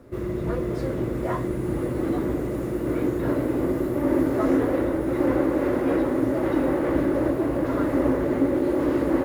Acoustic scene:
subway